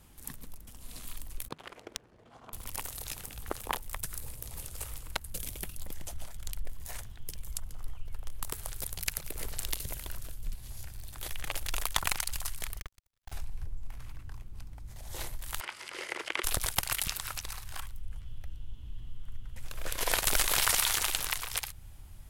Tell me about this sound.
Rocks falling over rocks, over a steep hill, like a cliff
Small rocks tumbling down a steep hill. We got in the van and drove down a rural road. On the side of that road, we found land with its topsoil removed, stripped also of its plants, but there were lots of rocks and a small cliff where rocks could tumble down. The location where this audio was recorded in Arkansas is shown in a video of our family adventure.
cliff, dirt, land, rocks, sand